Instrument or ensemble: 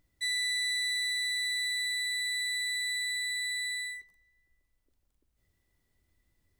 accordion